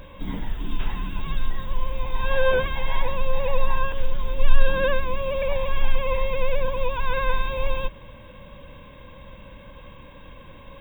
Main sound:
mosquito